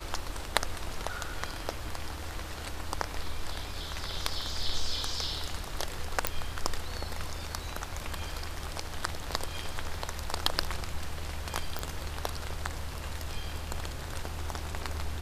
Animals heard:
American Crow, Blue Jay, Eastern Wood pewee, Ovenbird